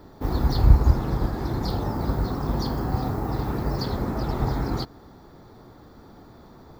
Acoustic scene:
park